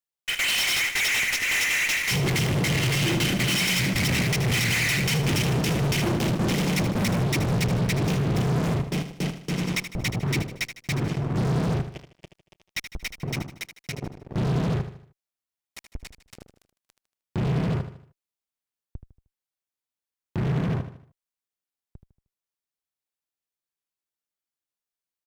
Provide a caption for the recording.
Flower loop 80 bpm 6
Since I really liked his description I had to pay him an honour by remixing this samples. I cutted up his sample, pitched some parts up and/or down, and mangled it using the really very nice VST plugin AnarchyRhythms.v2. Mastering was done within Wavelab using some EQ and multiband compression from my TC Powercore Firewire. This loop is loop 6 of 9.
80bpm, loop, rhithmic